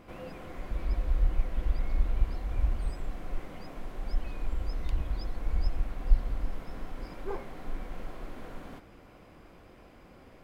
04 ambient castell
ambient, field-recording, ambiance, wood, mountain